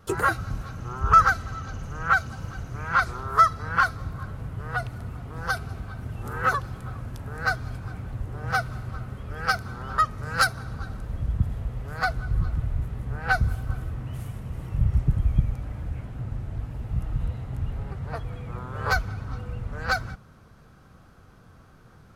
Geese honking
geese, goose, honk, honking, pond, quack